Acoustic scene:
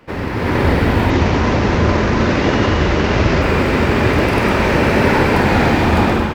street